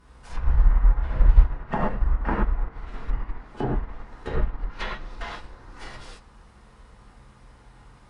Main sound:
footsteps